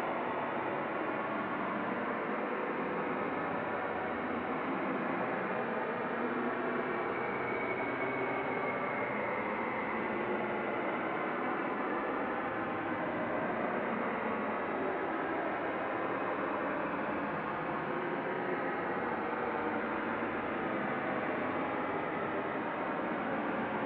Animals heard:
Rufous-collared Sparrow